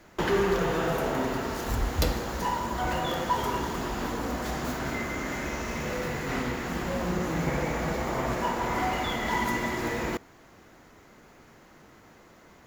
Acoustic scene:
subway station